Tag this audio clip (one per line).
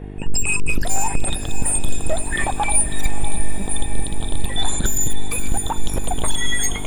hifrequency
sweeps
skewell